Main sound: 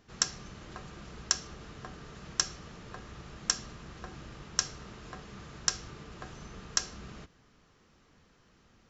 valve